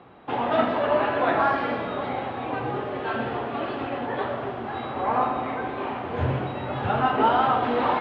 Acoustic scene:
subway station